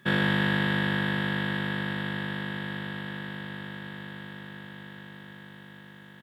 fdbck50xf49delay20ms
A 20 ms delay effect with strong feedback and applied to the sound of snapping ones fingers once.
cross, delay, echo, feedback, synthetic